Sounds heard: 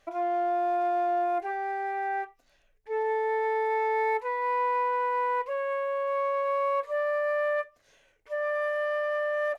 wind instrument and woodwind instrument, musical instrument, music